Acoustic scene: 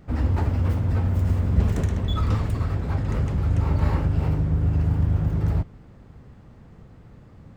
bus